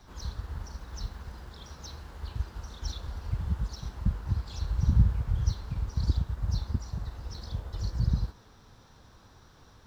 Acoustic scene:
park